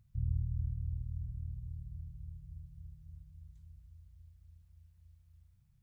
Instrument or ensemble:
bass drum